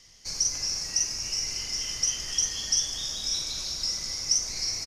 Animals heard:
Black-faced Antthrush, Dusky-throated Antshrike, Hauxwell's Thrush, Wing-barred Piprites